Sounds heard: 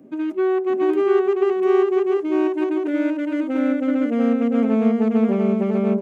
wind instrument and woodwind instrument, musical instrument, music